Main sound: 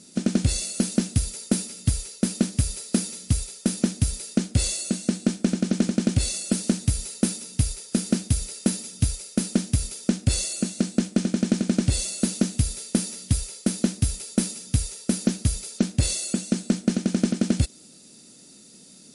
drums